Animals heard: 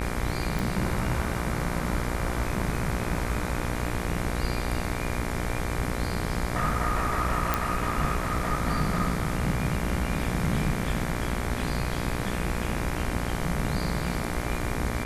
Yellow-bellied Sapsucker